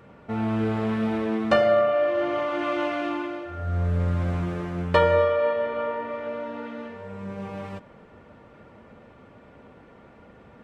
Put together a quick loop in Ableton Live. Goal was to create a loop that had only 2 instruments, had a warm feeling, and had heroic or memorial feel to it. I don't think I'm too happy with it, hope you'll find better use for it than I will..